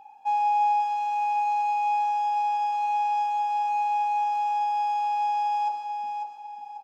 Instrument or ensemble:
renaissance organ